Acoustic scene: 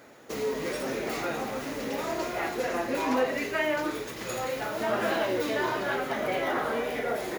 crowded indoor